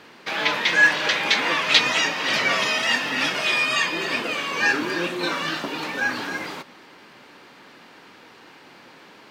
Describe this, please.
20150717 seagull.colony.close
Harsh, shrill cry of seagulls recorded at the docks of the village of A, Lofoten, Norway. Human voices can also be heard at times. Primo EM172 capsules inside widscreens, FEL Microphone Amplifier BMA2, PCM-M10 recorder
ocean, sea